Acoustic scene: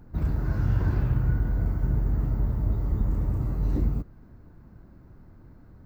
car